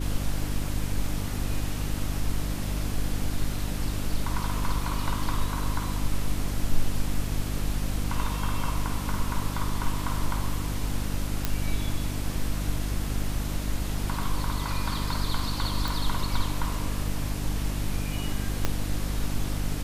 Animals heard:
Ovenbird, Wood Thrush, Yellow-bellied Sapsucker